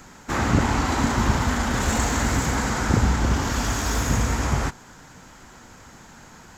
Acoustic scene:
street